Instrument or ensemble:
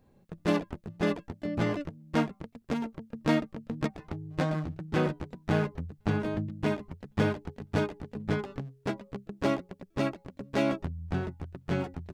acoustic guitar